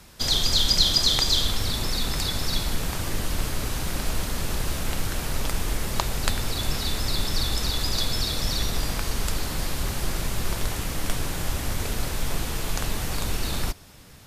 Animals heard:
Black-throated Green Warbler, Ovenbird